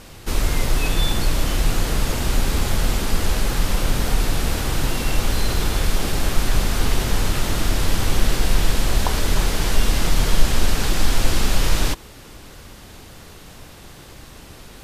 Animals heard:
Hermit Thrush